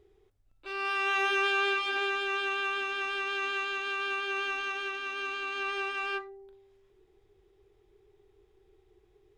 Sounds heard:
bowed string instrument, musical instrument, music